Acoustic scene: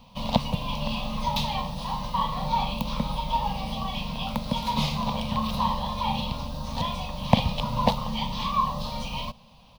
elevator